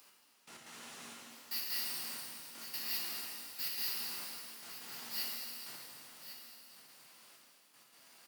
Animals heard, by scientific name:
Pterophylla camellifolia